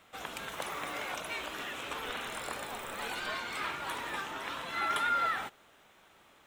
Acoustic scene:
park